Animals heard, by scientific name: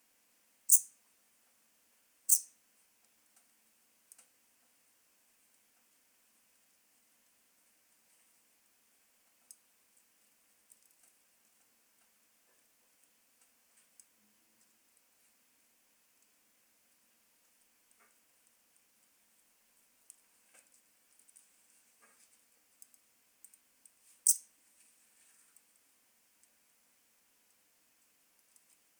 Eupholidoptera megastyla